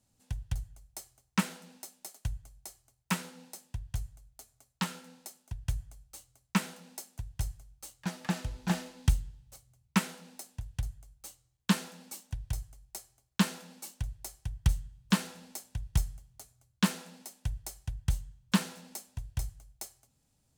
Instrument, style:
drum kit, rock